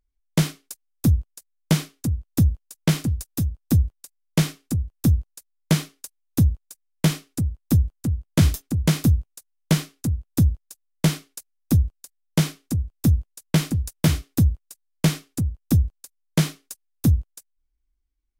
Drumloop - Basic & Variation (8 bars, 90 BPM)
Basic hiphop beat with some variations in even bars.
Made with HammerHead Rhythm Station.
drumloop, hip-hop, hiphop, long, phrasing, rap